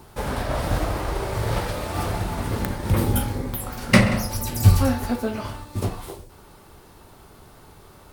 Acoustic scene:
elevator